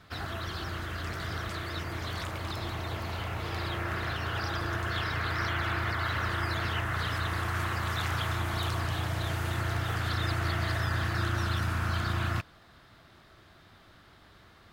20180221 engine.along.marsh
Roaring vehicle approaches to a pond, Greater Flamingo callings in background. Sennheiser MKH 60 + MKH 30 into Shure FP24 preamp, Tascam DR-60D MkII recorder. Decoded to mid-side stereo with free Voxengo VST plugin
engine, field-recording, machine, nature, north-by-northwest